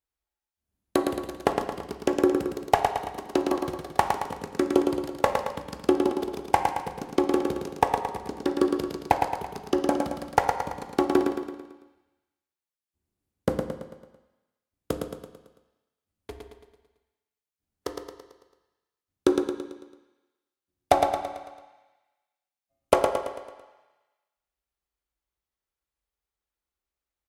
high conga wet
Higher tuned conga samples, rolls, short grooves, etc. with added quality reverberation.
conga, drum, latin, percussion, roll